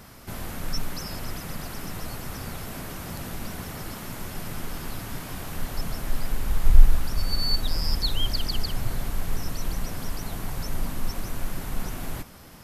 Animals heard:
Gray-crowned Rosy-Finch, White-crowned Sparrow, unidentified bird